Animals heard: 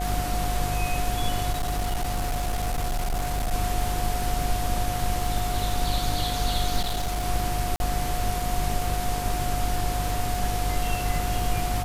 Hermit Thrush, Ovenbird